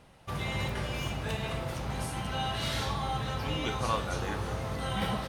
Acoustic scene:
restaurant